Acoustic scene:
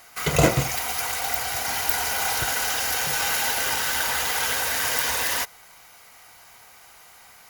kitchen